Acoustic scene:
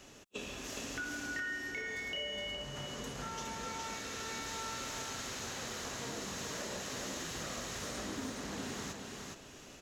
subway station